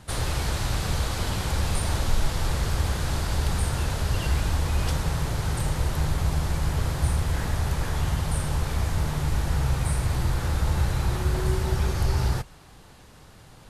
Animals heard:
American Robin, unidentified bird